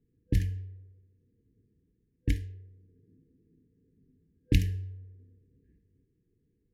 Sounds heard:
thump and thud